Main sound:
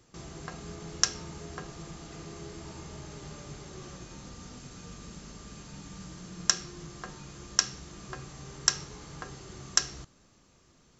valve